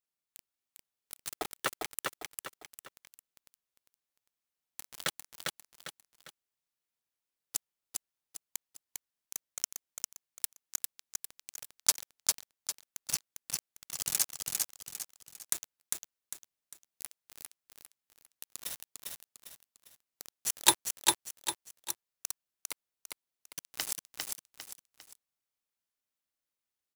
Cloths hangers sliding
Sliding cloths hangers in a closet
hangers, cloths, sliding, inside, closet